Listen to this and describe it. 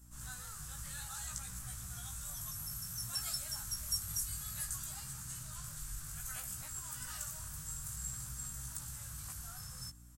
street-people-noise 1
This is a recording of the sound of the ambience of a street. You can hear people talking.